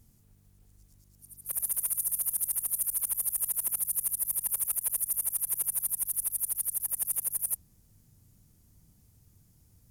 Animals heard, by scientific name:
Pholidoptera frivaldszkyi